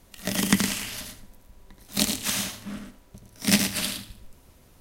Cutting vegetables
Cutting some vegetables. ZOOM H1.